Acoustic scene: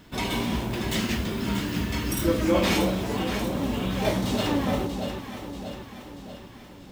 restaurant